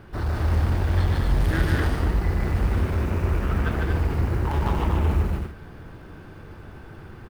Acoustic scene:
street